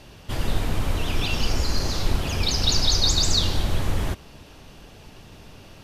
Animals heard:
Chestnut-sided Warbler, Red-eyed Vireo